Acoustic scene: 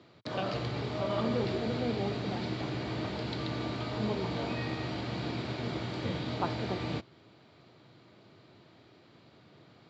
cafe